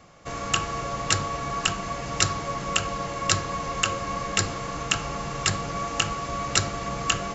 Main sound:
valve